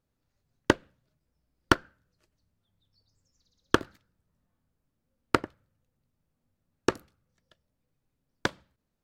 chopping wood with axe
The sound of chopping wood outside with a metal axe multiple times at different speeds and intensities
metallic, OWI, spring